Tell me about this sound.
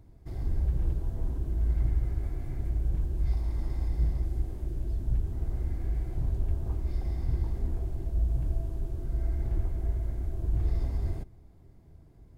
Passengers sleeping in night train. Moscow - St.Petersburg
In cabin. People sleep in the night train. The train makes a high humming sound which sounds like a melody. Recorded with Tascam DR-40.
cabin, field-recording, hum, sleeping, snoring, train, trans-siberian